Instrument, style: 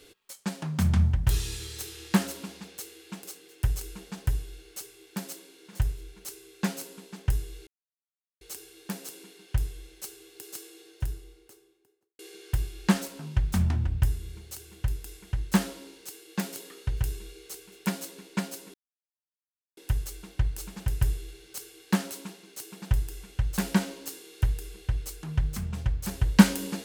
drum kit, jazz